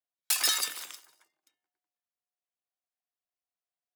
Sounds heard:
shatter, glass